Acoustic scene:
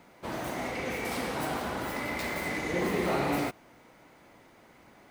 subway station